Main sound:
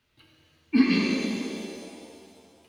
throat clearing